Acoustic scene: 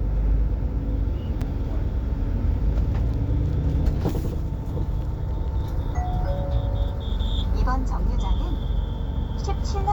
bus